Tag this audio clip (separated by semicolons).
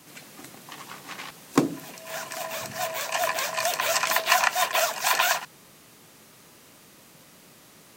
Belgium; Brussels; Jans; Molenbeek; Regenboog; Sint; Soundscape